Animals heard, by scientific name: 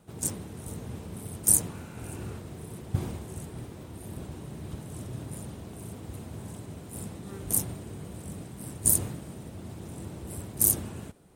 Chorthippus brunneus